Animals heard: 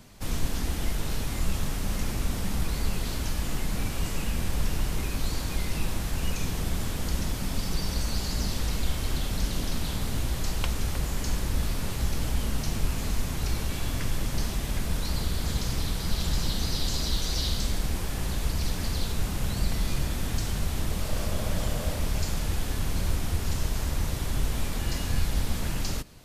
American Robin, Chestnut-sided Warbler, Eastern Phoebe, Hairy Woodpecker, Ovenbird, Wood Thrush